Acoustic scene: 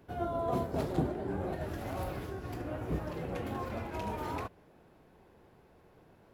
crowded indoor